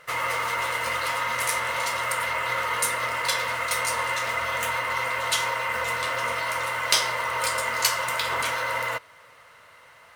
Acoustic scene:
restroom